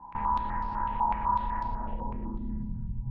Mini Quadcopter Flying Loop